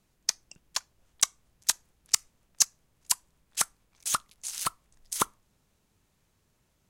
sharp "tic" rhythm